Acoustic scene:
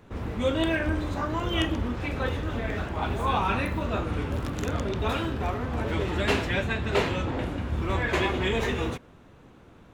restaurant